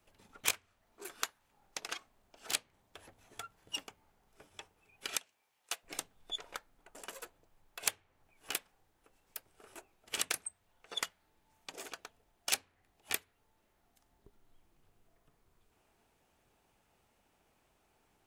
This was recorded with an H6 Zoom recorder in my home. I used the bolt lock on my wendy house to give the sound of something locking or unlocking without the use of keys.